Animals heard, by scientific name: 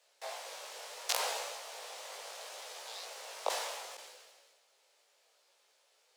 Poecilimon jonicus